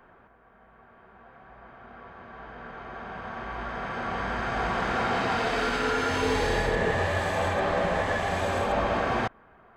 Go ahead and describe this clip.
Layer of sample in reverse mod